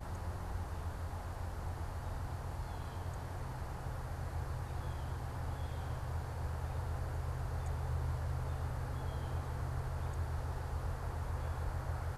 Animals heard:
Blue Jay